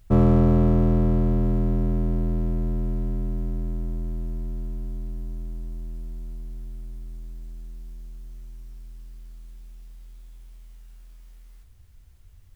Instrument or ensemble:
fm piano